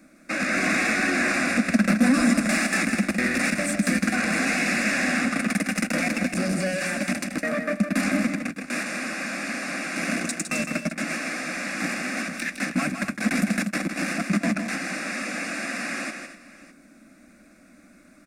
FM Radio Scrubbing
a radio scrubbing thru FM stations in LA
radio, scrubbing